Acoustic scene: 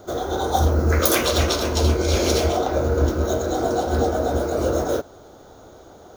restroom